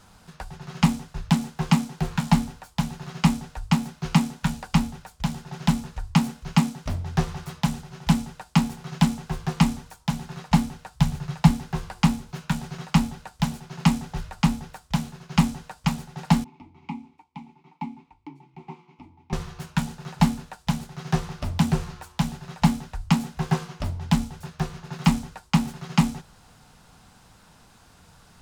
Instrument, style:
drum kit, neworleans